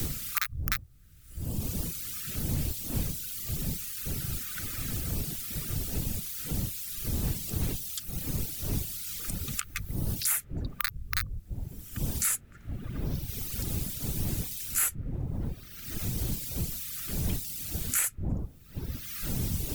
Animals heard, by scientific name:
Poecilimon propinquus